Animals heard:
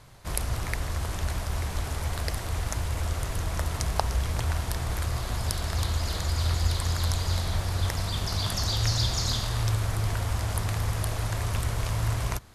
Ovenbird